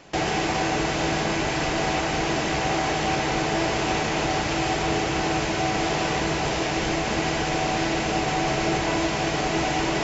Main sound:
fan